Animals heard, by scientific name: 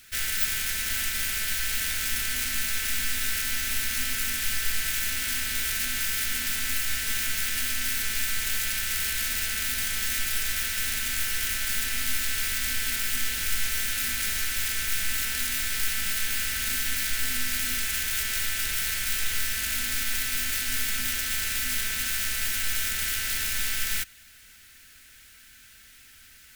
Odontura glabricauda